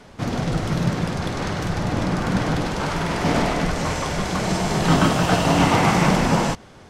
Recordings from "Prater" in vienna.